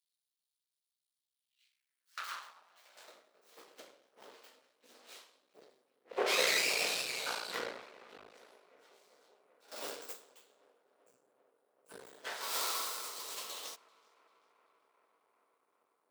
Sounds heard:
door open close, footsteps, running water, wardrobe drawer open close